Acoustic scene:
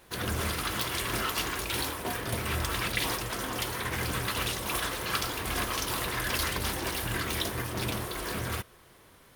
kitchen